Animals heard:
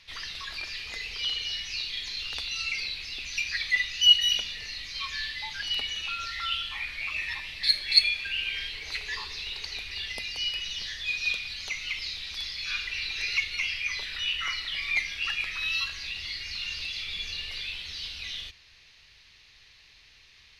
Iiwi, Red-billed Leiothrix, Warbling White-eye